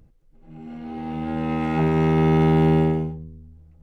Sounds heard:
bowed string instrument, musical instrument, music